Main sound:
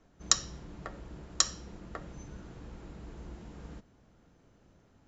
valve